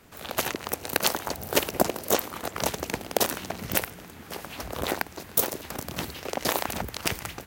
Walking on icy gravel.
Crunchy, Field-Recording, Footsteps, Walking